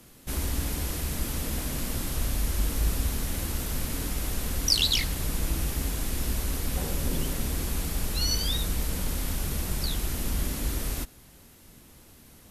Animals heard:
Eurasian Skylark, Hawaii Amakihi